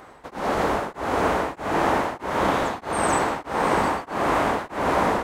Birds and wind
Wind and birds singing, some cars and people passing by in the distance.